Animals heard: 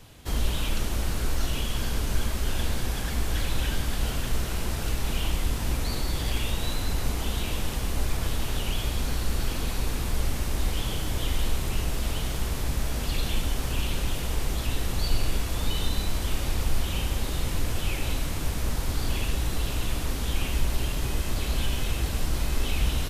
Eastern Wood pewee, Pine Warbler, Red-breasted Nuthatch, Red-eyed Vireo